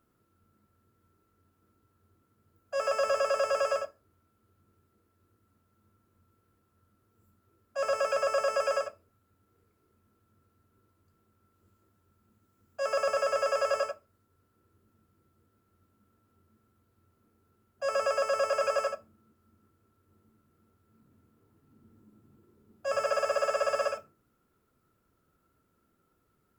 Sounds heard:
phone ringing